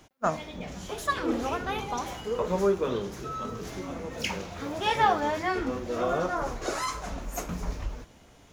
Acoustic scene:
elevator